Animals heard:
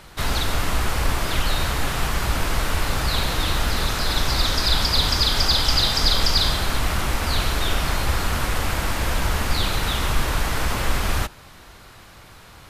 Blue-headed Vireo, Ovenbird